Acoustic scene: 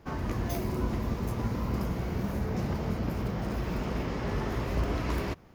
street